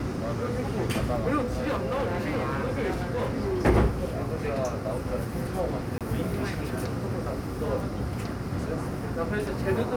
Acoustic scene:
subway